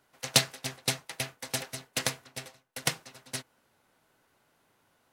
elastic foley 1 irakaz
Me plucking elastic
foley, elastic, pluck